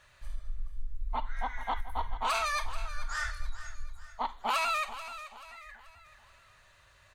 chicken clucking out an alarm call. Recorded on zoom recorder with the permission of the chicken.
chook, cluck, rooster